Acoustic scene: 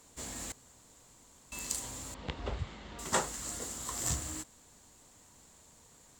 kitchen